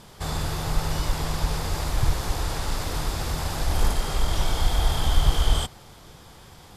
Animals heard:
Cedar Waxwing, Gray Catbird